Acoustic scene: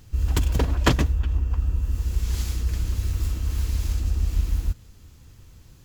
car